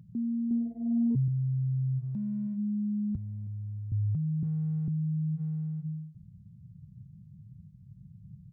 MAIORE Cédric 2015 2016 closeEncounters
Five synthetic sounds of 2 octaves with a different balance (except for the last one). Fading out for the last note wich is more longer and one octave under.
Typologie : N’’
Masse : Groupe de sons, groupe tonique (5 accords)
Timbre harmonique : Terne, constant
Grain : Parfaitement lisse
Allure : Régulière, continue
Dynamique : Abrupte
Profil mélodique : Scalaire, notes découpées